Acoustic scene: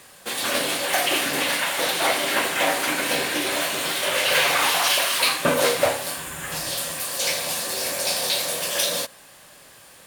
restroom